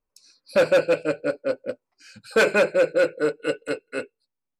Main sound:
laughter